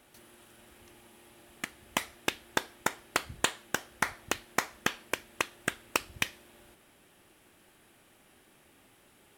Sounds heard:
clapping, hands